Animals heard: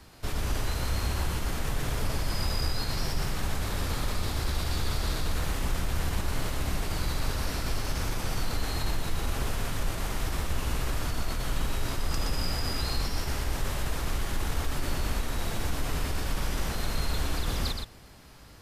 Black-capped Chickadee, Black-throated Blue Warbler, Black-throated Green Warbler, Ovenbird